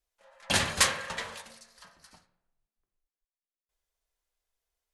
closing the metallic cap at a garbage can